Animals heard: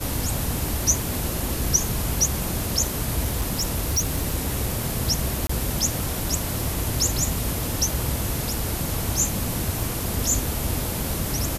White-crowned Sparrow